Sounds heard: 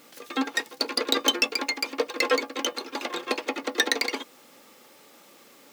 bowed string instrument, musical instrument, music